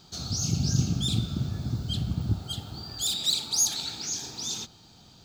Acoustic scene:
park